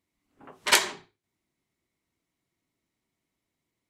Bolt Lock 1
deadbolt / lock being used
Bolt, chest, key, Lock, Metal, turn, Unlock